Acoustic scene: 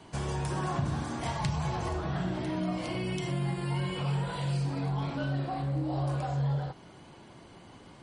cafe